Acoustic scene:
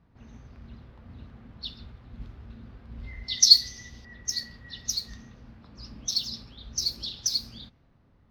park